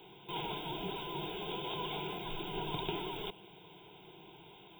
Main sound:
mosquito